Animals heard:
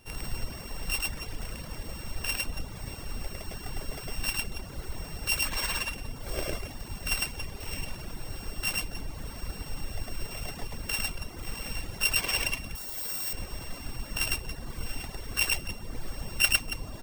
Black-throated Green Warbler, Hairy Woodpecker, Red-eyed Vireo